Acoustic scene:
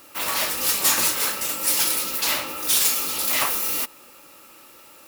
restroom